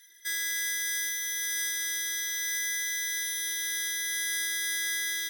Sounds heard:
harmonica, musical instrument, music